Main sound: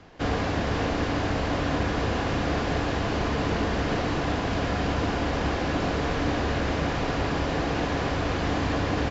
fan